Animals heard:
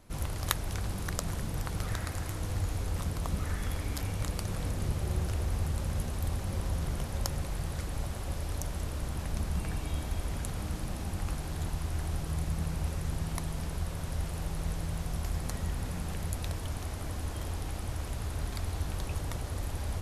Red-bellied Woodpecker, Wood Thrush